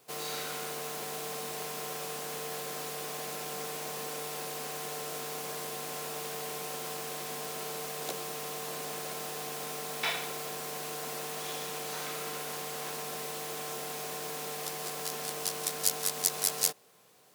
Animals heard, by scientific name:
Chorthippus vagans